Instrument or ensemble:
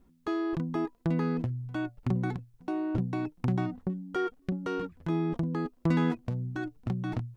acoustic guitar